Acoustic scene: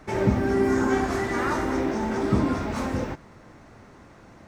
cafe